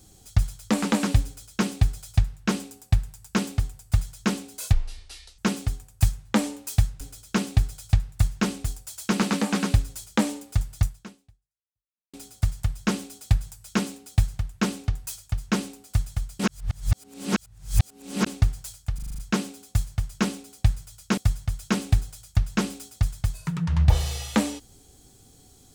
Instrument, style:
drum kit, rock